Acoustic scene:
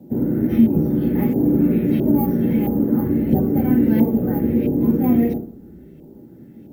subway